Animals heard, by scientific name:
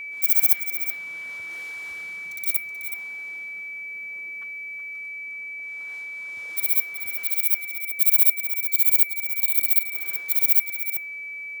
Platycleis intermedia